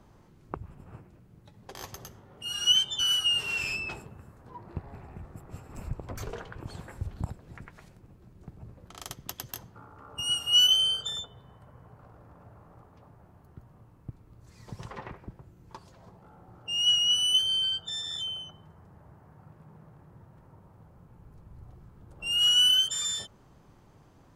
Squeaking Exterior Door Glass Metal Monster
This is a stereo recording of an exterior glass and metal door on a university campus in New Jersey, USA. There are several articulations of the door here that lend themselves to creature and robot noises. There is a whimper and a sigh and a screech as well as some ticking and clicking. This reminded me very much of baby godzilla type noises. I've put these into IRIS 2 and had a good time making synth patches with them.
breath, close, creak, dino, dinosaur, door, growl, metal, spectral, squeak, whimper